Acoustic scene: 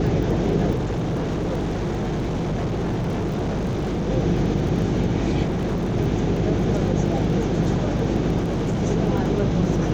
subway